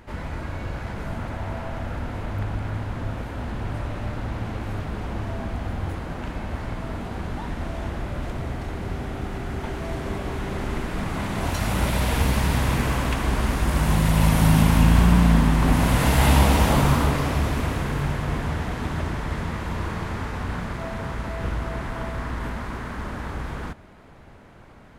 0328 Crossroads at night Naebang
Crossroads at night. Traffic and some music and people in the background.
20120624
bus, field-recording, horn, korea, motorbike, seoul, traffic